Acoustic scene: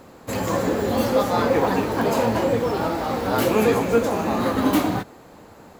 cafe